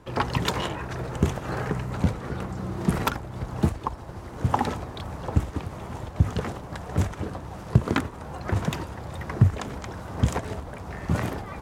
Footsteps Walking Boot Pontoon to Standstill Faint Aircraft
A selection of short walking boot sounds. Recorded with a Sennheiser MKH416 Shotgun microphone.
water, sfx, boots, pontoon, outdoors, walking, footsteps, foley, walkingboots, atmos, walk